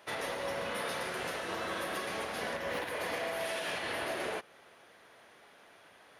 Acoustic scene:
crowded indoor